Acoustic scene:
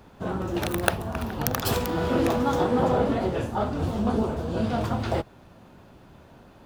crowded indoor